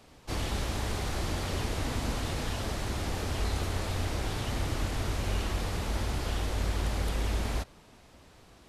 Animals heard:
Red-eyed Vireo